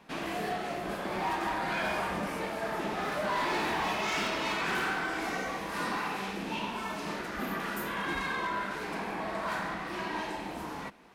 school ambience
I've recorded a school building during a break. Children are going up and down the stairs.
children, field-recording, school